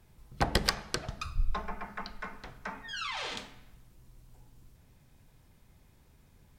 door open 1
A sound of a clattering door that also screeches.